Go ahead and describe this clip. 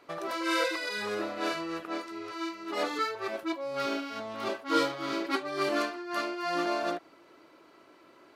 A hilarious song played on accordion. Indoor recording. Recorded with Zoom H2.
accordion, folk, squeezebox